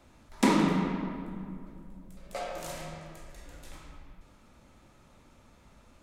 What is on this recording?
A plastic object thrown on a stone floor and rolling around in an empty basement. Recorded in stereo with RODE NT4 + ZOOM H4.